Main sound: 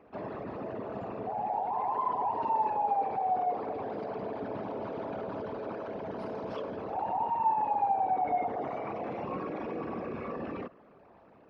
siren